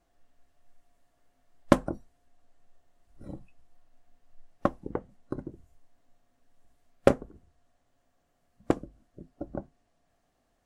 Glass on wood
A glass being lifted and placed back down on a wood surface.